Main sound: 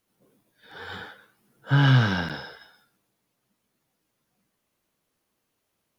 sigh